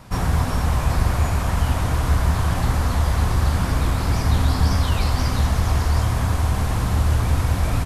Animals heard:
Common Yellowthroat